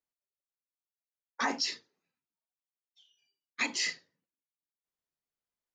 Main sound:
sneeze